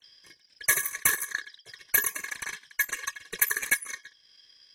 Coins Clinking
Coins and bottle caps being dropped into a glass jar